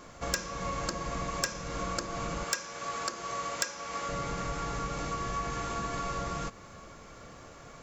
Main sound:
valve